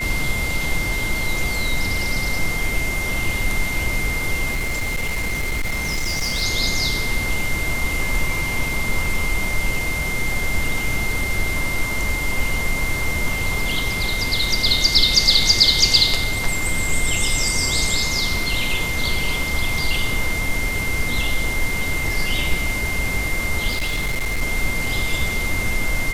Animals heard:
Black-and-white Warbler, Black-throated Blue Warbler, Chestnut-sided Warbler, Ovenbird, Red-eyed Vireo, Wood Thrush